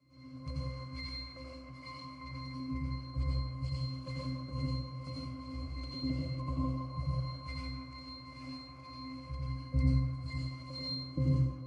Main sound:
footsteps